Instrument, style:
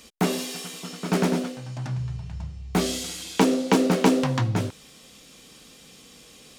drum kit, neworleans